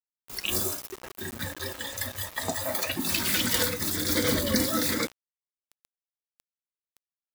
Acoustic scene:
kitchen